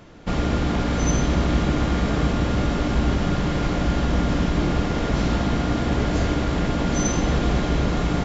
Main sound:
fan